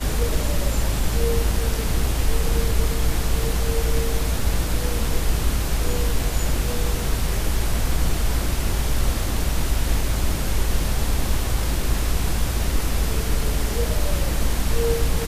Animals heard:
Golden-crowned Kinglet, Mourning Dove